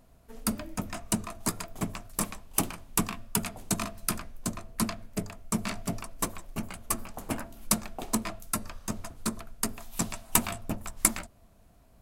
Sound recording in and around the house of S.
domestic, home, house-recording, indoor